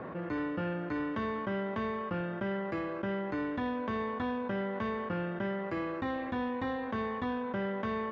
piano3 ex6 bad good
Piano dataset containing 127 audios from the 6 first exercises of Hanon's The Virtuoso Pianist, and the corresponding pitch and chroma labeling. It is used for the automatic assessment of piano exercises.
keyboard, piano, automatic-assessment